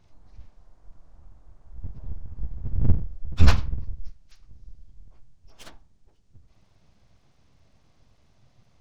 Opening:ClosingDoor
Recorded on a Zoom H6, door opening and closing, lock sound included.
Door, H6, Lock